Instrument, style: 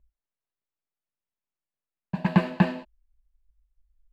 drum kit, rock